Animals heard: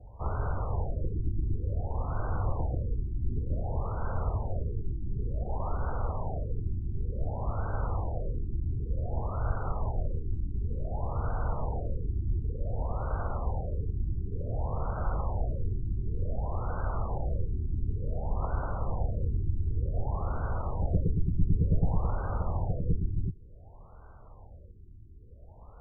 Broad-winged Hawk, Ovenbird, Red-breasted Nuthatch, Red-eyed Vireo